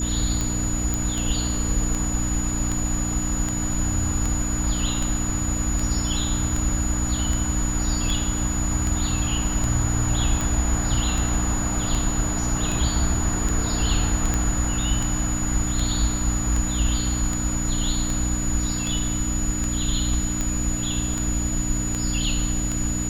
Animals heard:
Red-eyed Vireo